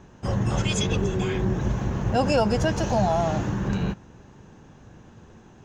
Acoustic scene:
car